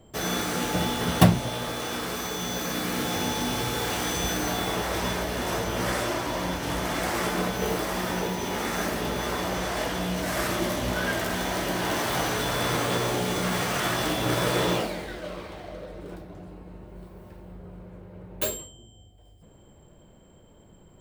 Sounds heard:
microwave, vacuum cleaner